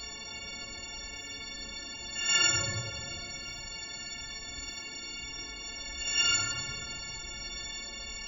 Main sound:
valve